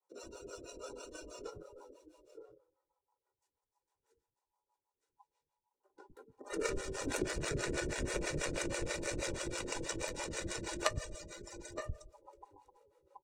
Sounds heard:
running water, toilet flushing